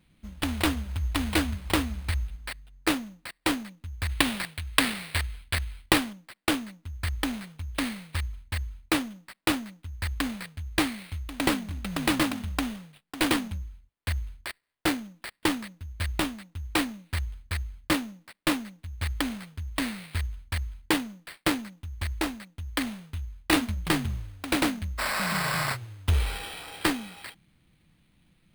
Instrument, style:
drum kit, funk